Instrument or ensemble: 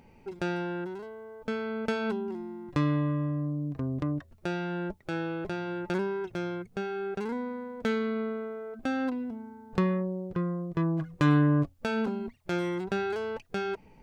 acoustic guitar